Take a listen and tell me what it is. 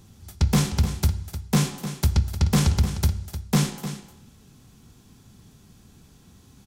Syncopated Drum Groove
drum, groove, syncopated